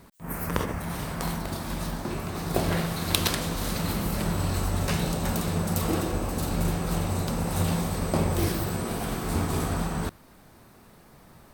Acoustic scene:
elevator